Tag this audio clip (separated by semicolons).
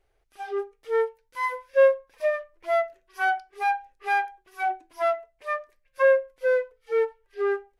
flute; Gmajor; good-sounds; neumann-U87; scale